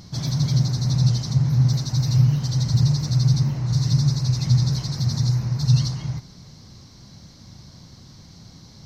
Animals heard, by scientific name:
Gymnotympana varicolor